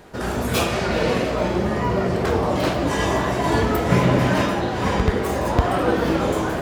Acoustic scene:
restaurant